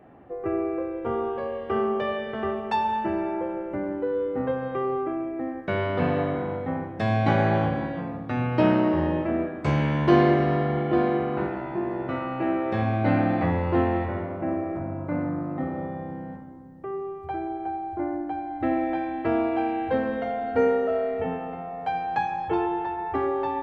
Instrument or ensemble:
solo piano